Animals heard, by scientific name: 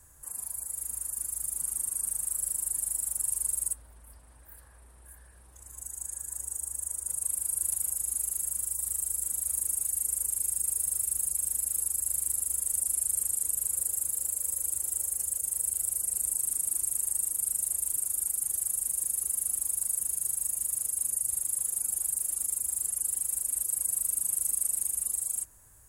Tettigonia cantans